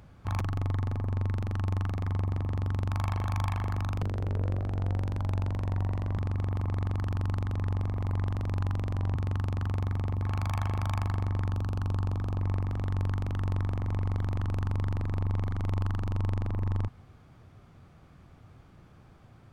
9-tunnelling machine
"Interstellar Trip to Cygnus X-1"
Sample pack made entirely with the "Complex Synthesizer" which is programmed in Puredata
experimental, modular, idm, ambient, pd, rare, puredata, analog